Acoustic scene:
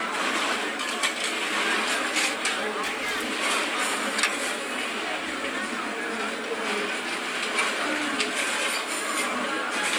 restaurant